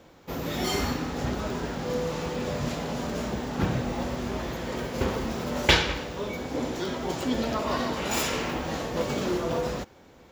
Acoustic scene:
crowded indoor